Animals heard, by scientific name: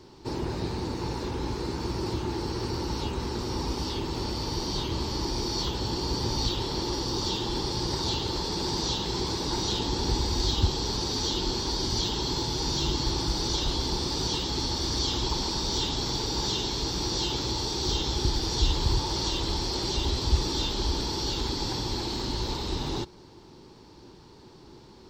Neotibicen pruinosus